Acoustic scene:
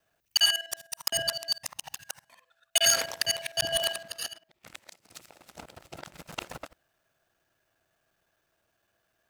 kitchen